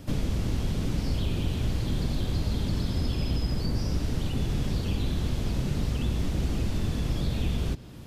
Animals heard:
Black-throated Green Warbler, Ovenbird, Red-eyed Vireo